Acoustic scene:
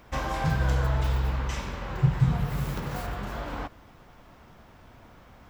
cafe